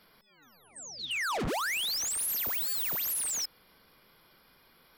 Radio scan
Ideal for making house music
Created with audacity and a bunch of plugins
acid, fx, house, ping, quality